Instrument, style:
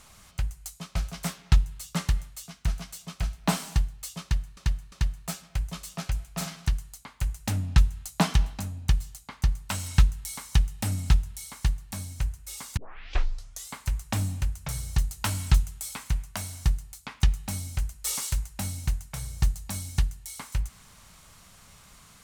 drum kit, afrocuban